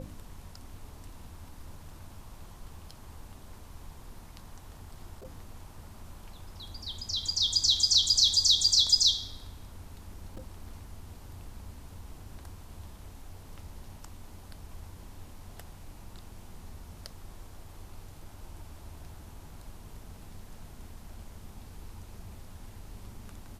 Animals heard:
Ovenbird